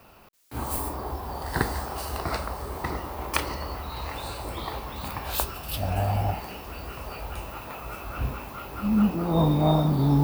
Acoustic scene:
park